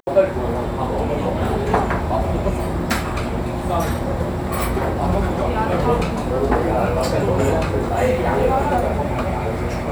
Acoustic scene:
restaurant